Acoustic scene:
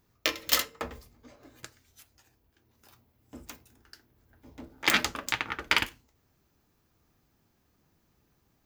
kitchen